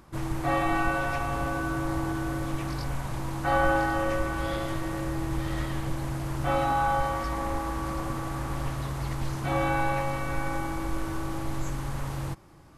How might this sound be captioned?
Paderborn 9 o'clock
9 o'clock in the Paderborn's suburb "Auf der Lieth". Birds in the distance, street noise very far away, church bell of Sankt Hedwig rings 9 o'clock.
Recorded with ZOOM H1 and only normalized later.